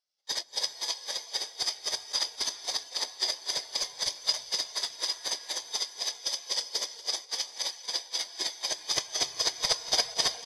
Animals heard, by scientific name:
Liara magna